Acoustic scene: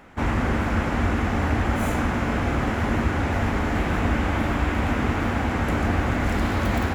subway station